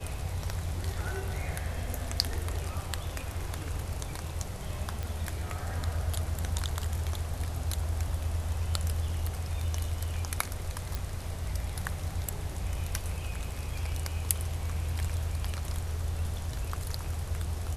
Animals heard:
American Robin